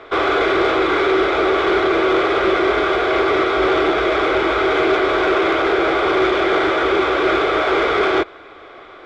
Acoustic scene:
subway